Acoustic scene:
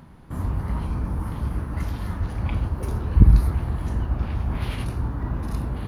park